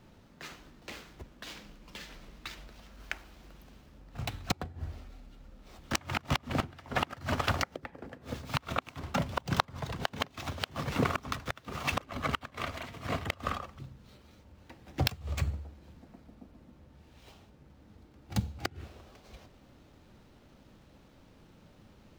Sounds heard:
footsteps, wardrobe drawer open close